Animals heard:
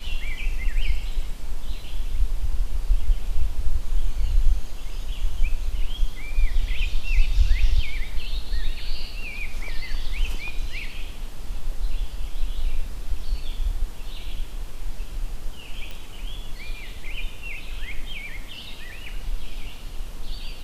Black-and-white Warbler, Black-throated Blue Warbler, Eastern Wood pewee, Ovenbird, Red-eyed Vireo, Rose-breasted Grosbeak